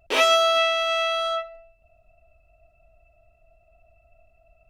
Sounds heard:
bowed string instrument, musical instrument, music